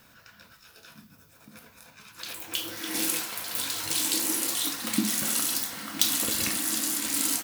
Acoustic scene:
restroom